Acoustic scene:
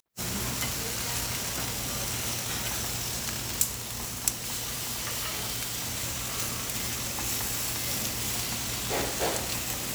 restaurant